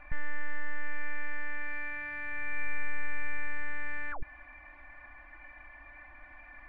Multisamples created with subsynth using square and triangle waveform.
multisample, square, synth, triangle